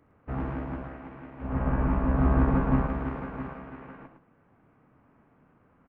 Post apocalyptic spice for your sampler made by synthesis and vivid imagination.